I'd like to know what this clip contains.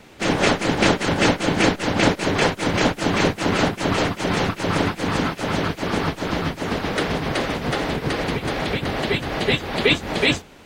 hanstimm MACHINE sound IMPROV
I love being contrained by minimalistic restraints when improvising. I was enjoying hanstimm's machine sounds so , using only the loop function of this site, I made an improvisation using his 'machine' pack.
hanstimm, machine, improv, minimal